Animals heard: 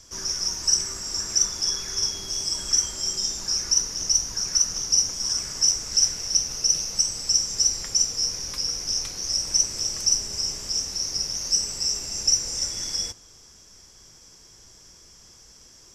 Amazonian Grosbeak, Thrush-like Wren